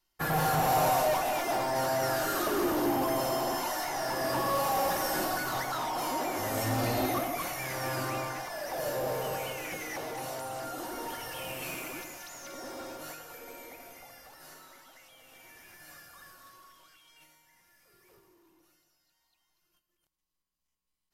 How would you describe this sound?
using a frequency filter by setting its Oscillations in variable arrays I was able to make most of these sounds. Also vocoding and feedbacks and feed throughs were happening. then they were altered in audacity.